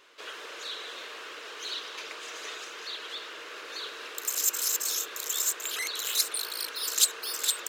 ag05aug2012 bpd1k
Annas-Hummingbird, avian-acoustics